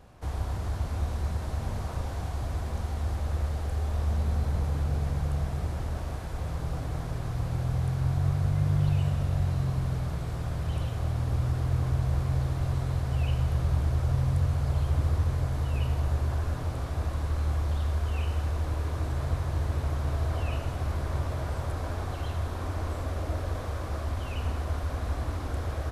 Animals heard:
Baltimore Oriole, Red-eyed Vireo